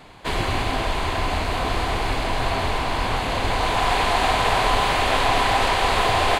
14-train-to-donetsk-looking-out-window
Looking out the window of a train going from Kiev to Donetsk. You can hear the wheels squeeking against the tracks. And a little bit of the typical klok-klok sound you can hear in trains. A radio plays in the background and doors bang shut. I was looking perpendicular to the train, so you can hear the stereo of sounds coming from left to right. This is the best of the three recordings I made.
field-recording, inside, train, typical, ukraine, wheels